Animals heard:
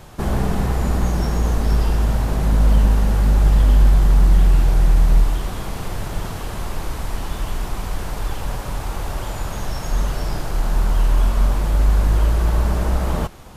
Brown Creeper, Red-eyed Vireo